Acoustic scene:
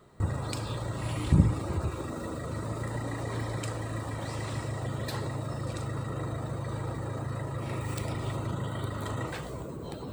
residential area